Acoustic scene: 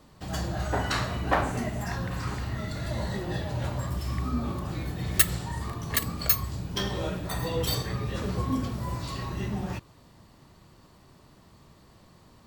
restaurant